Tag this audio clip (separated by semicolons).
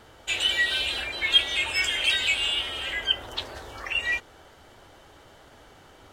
blackbirds; california; sherman-island